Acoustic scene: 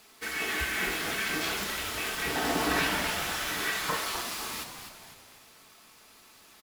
restroom